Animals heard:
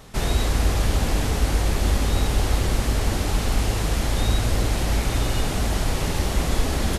Eastern Wood-Pewee, Wood Thrush